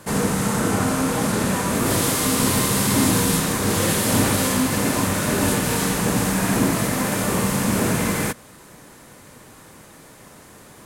Bathroom gym
Sound of a bathroom into the gym
bathroom, flush, gym, toilet, water